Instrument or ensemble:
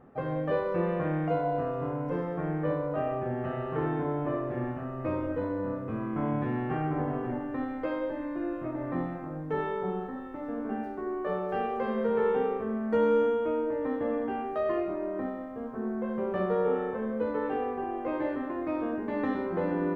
solo piano